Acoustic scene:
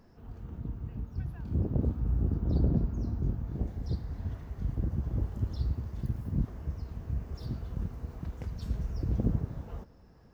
park